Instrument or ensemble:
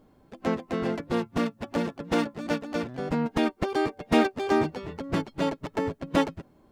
acoustic guitar